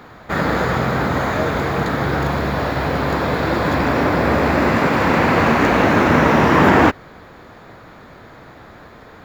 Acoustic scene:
street